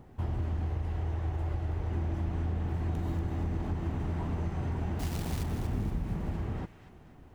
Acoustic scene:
bus